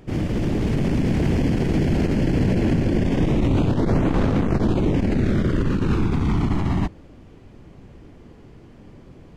A rocket or Jet fly by made by me using pink noise and distortion in Adobe Audition. Enjoy :)
EDIT: Apparently there are high pitched points in here, but don't worry they go away after its downloaded